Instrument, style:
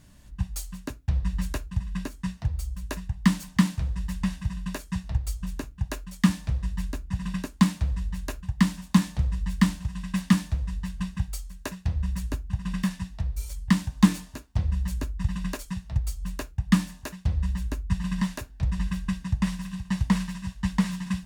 drum kit, latin